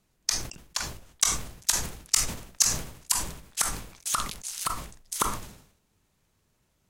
sharp "tic" rhythm